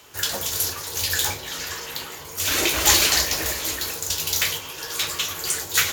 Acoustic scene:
restroom